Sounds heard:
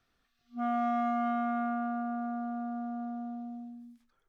wind instrument and woodwind instrument, musical instrument, music